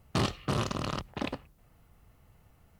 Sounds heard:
fart